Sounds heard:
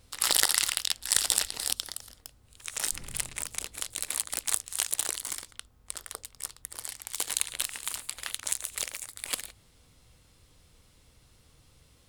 crumpling and crinkling